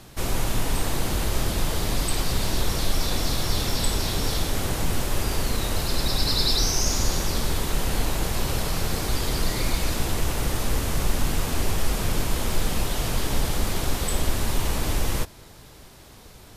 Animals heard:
Black-throated Blue Warbler, Chestnut-sided Warbler, Ovenbird